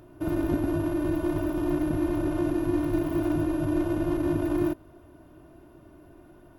rising-tension-glitchy
Glitchy tension atmosphere.
scary, glitch, tension, unsettling, suspense, drama